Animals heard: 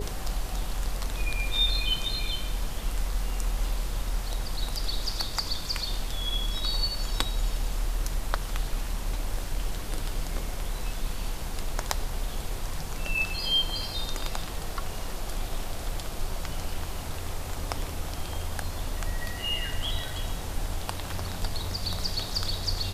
Hermit Thrush, Ovenbird